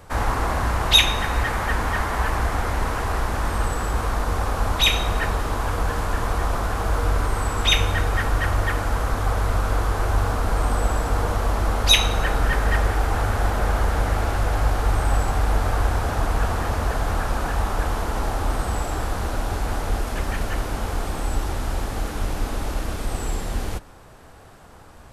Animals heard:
American Robin